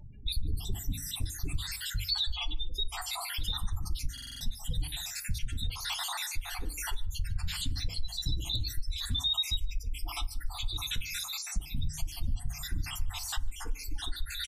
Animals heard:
Eastern Wood pewee, Pine Warbler, Red-eyed Vireo